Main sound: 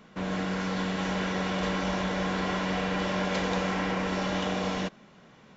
pump